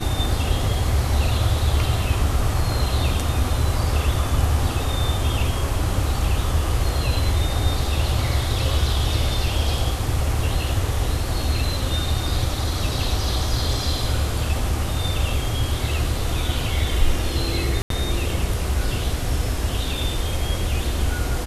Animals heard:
Black-capped Chickadee, Ovenbird, Red-eyed Vireo, Veery